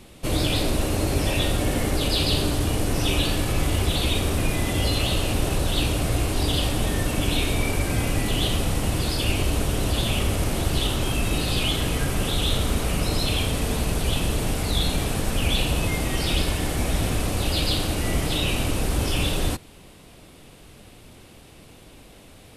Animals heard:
Red-eyed Vireo, Wood Thrush